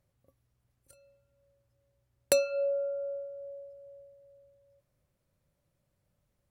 Wine glass tinkles
A variety of glass ding tones that could be sampled and played as a musical instrument, or wind chime, or as a simple sound effect.
clink, ding, glass, marimba, music, ping, ting, tone, wine, xylophone